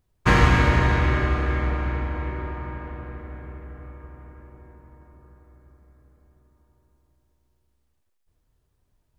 The ringing of hell's bells. Please write in the comments where you used this sound. Thanks!